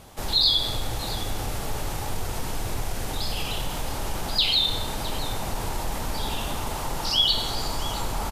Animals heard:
Blackburnian Warbler, Blue-headed Vireo, Red-eyed Vireo